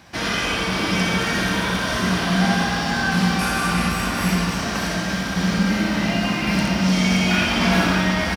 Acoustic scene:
cafe